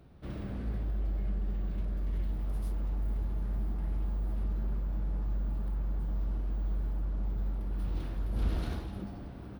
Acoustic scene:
bus